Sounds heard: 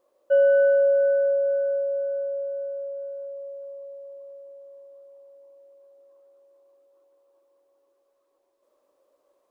chink and clink, glass